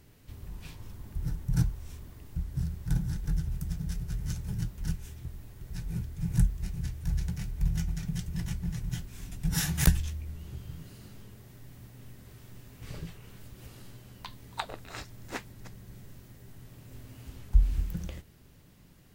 ink writing
Writing on paper with a dip pen. Misc ink bottle sounds and paper shuffling.